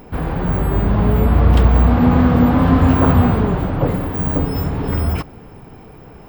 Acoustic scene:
bus